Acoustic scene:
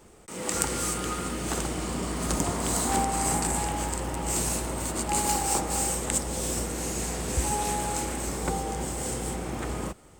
subway station